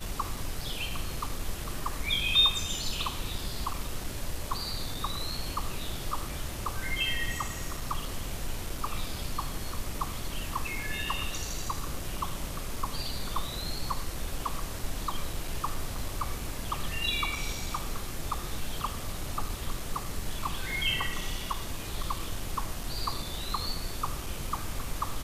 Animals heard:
Eastern Wood pewee, Red-eyed Vireo, Unknown Mammal, Wood Thrush